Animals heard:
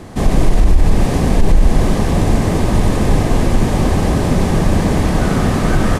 American Crow